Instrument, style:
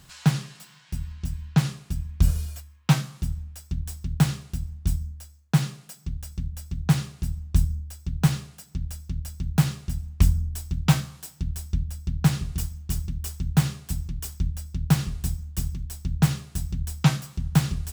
drum kit, rock